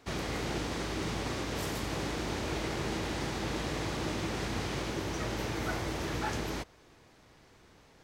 green jay02
Various calls from two Green Jays. Recorded with a Zoom H2.
aviary, bird, birds, exotic, field-recording, jay, tropical, zoo